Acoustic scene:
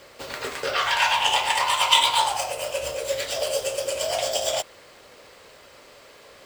restroom